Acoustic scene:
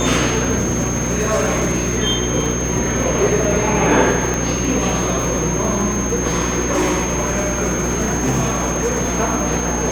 subway station